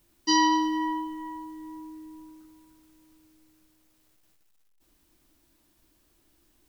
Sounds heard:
glass